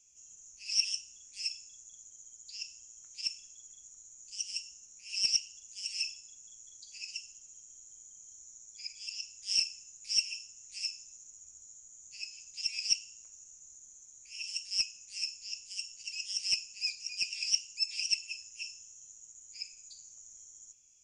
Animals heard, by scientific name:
Dendropsophus minutus, Dendropsophus nanus